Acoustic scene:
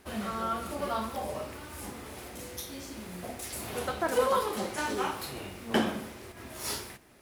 crowded indoor